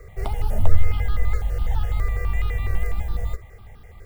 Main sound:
mosquito